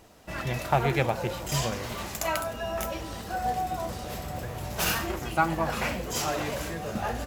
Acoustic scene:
cafe